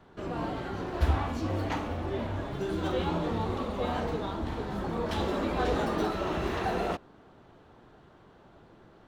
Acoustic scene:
cafe